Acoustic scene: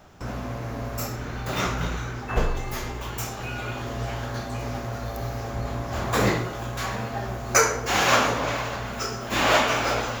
cafe